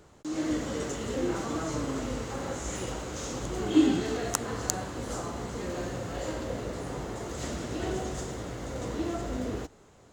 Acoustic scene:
subway station